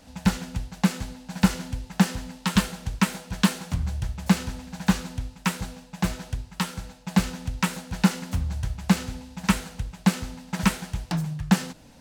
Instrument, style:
drum kit, neworleans